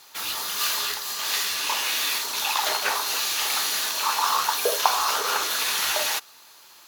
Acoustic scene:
restroom